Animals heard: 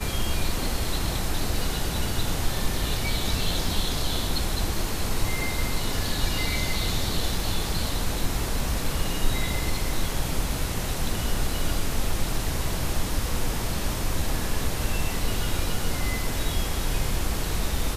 Blue Jay, Hermit Thrush, Ovenbird, Red Crossbill, Winter Wren